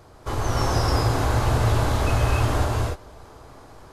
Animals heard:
Gray Catbird, Red-winged Blackbird